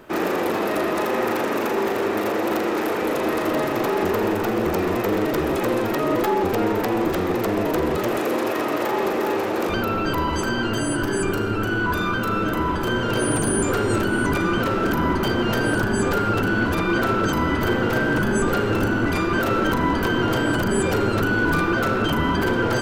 Driving rhythm created by dpo mapped through QMMG in lo-pass mode. Special effects through Mimeophon Erbe-Verb and Echophon. X-PAN shifts the pan (before the sh-t hits it). Sock it to me... and enjoy!